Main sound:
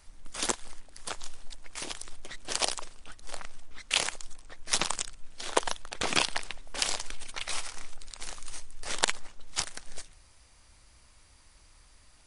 footsteps